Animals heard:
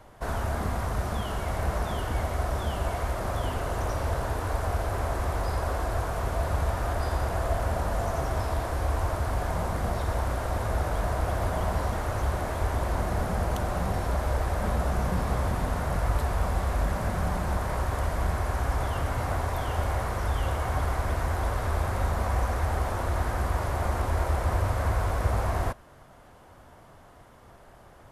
Northern Cardinal